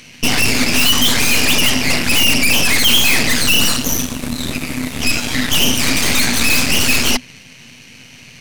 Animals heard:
Iiwi, Red-billed Leiothrix